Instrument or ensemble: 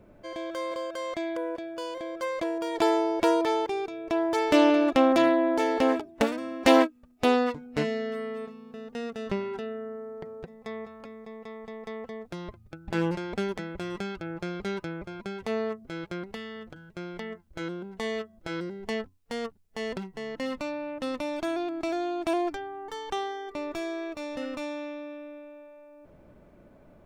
acoustic guitar